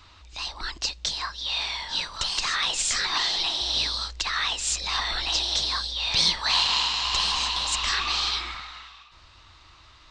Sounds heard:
whispering, speech, human voice